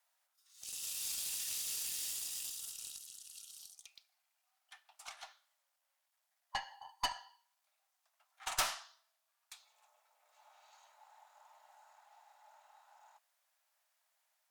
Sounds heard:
cutlery dishes, microwave, running water